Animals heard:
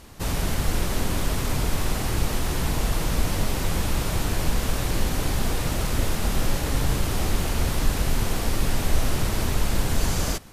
Red Squirrel